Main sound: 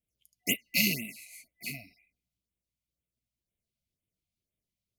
throat clearing